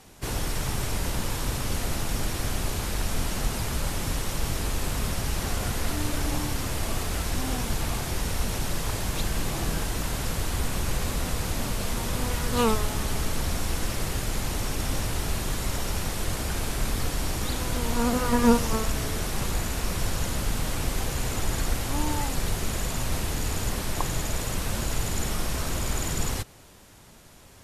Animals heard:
Egyptian Goose